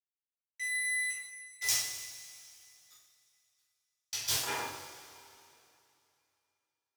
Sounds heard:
cutlery dishes, microwave